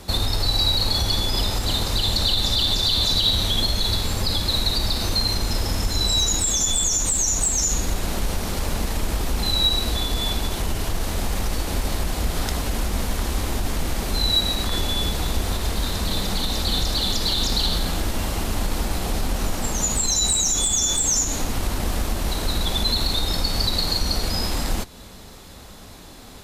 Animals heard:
Black-and-white Warbler, Black-capped Chickadee, Ovenbird, Winter Wren